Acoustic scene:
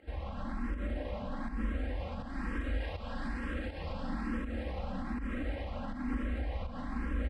car